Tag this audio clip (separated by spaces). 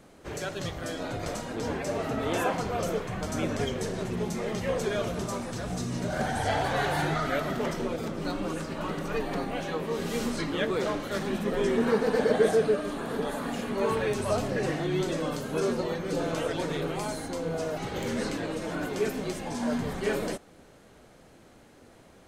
pub friends-company drink restorant eat ambient laughter background-music atmosphere russian-language 2012 party people noise speak russian-speech people-speak russian evening beer rest